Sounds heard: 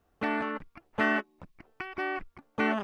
guitar, plucked string instrument, musical instrument, music